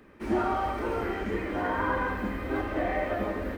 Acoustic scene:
subway station